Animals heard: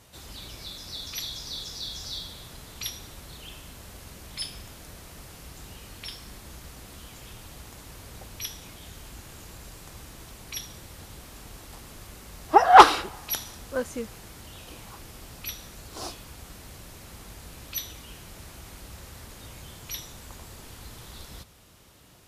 Blackburnian Warbler, Hairy Woodpecker, Ovenbird, Red-eyed Vireo